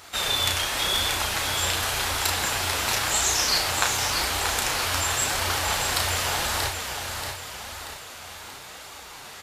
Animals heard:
Black-capped Chickadee